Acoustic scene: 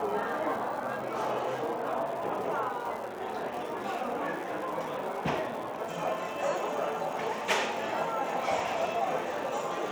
cafe